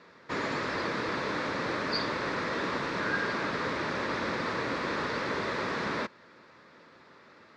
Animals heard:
Dusky Flycatcher, Mountain Chickadee, Mountain Quail